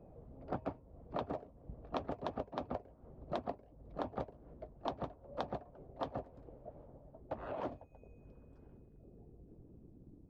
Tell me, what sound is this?
Clicking of an old typewriter with a roll and ding at the end